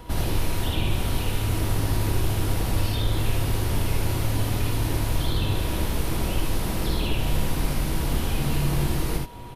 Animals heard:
Red-eyed Vireo